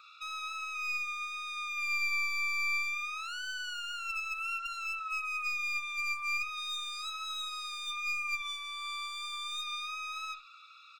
High Pitched Mandrake
My version of the mandrake creature featured in the Harry Potter films.
fx, harry-potter, high-pitch, mandrake-scream